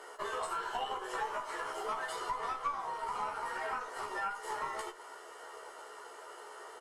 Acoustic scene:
crowded indoor